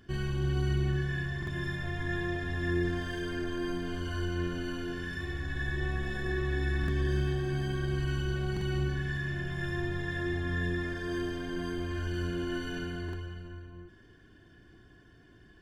made with vst instruments
ambient, background, cinematic, dark, drama, dramatic, film, horror, mood, movie, sci-fi, soundscape, space, spooky, trailer